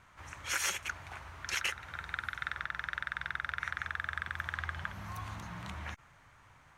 Mouth Noises
sucking, wet